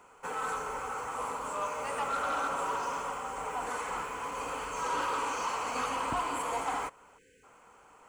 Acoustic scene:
subway station